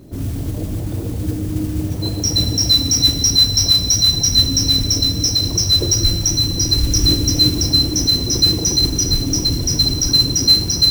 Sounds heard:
bird vocalization and bird call and bird song, bird, wild animals, animal